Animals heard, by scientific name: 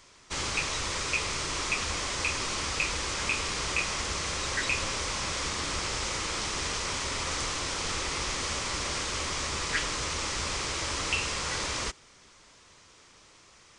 Sphaenorhynchus surdus